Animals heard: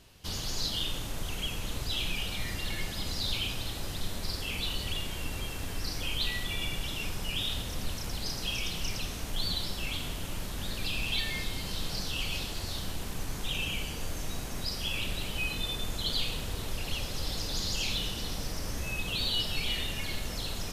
Black-throated Blue Warbler, Chestnut-sided Warbler, Hermit Thrush, Ovenbird, Red-eyed Vireo, Wood Thrush